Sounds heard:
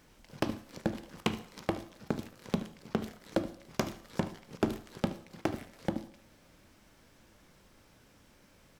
run